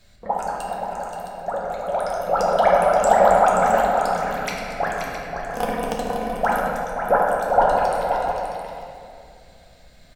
Bubbling water recorded with Neumann TLM103
boiling, bubbling, bucket, hoseneumann, squishy, studio, water